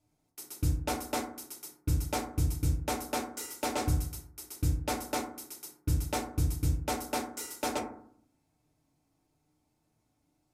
120bpm drum loop
just a short drum loop :)
drum, loop, synthesizer, dubstep, drums, 120bpm